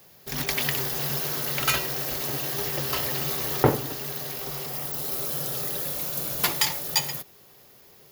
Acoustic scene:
kitchen